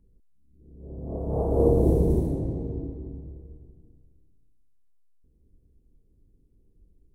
Epic whoosh
verby electronic whoosh sound uploaded by request
low, whoosh